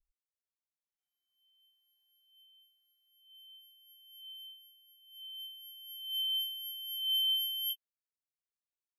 Ear Ringing (After explosion)
Created using Logic Pro. Ear Ringing sound effect similar to that when there's an explosion.
ear, insanity, ringing, simulated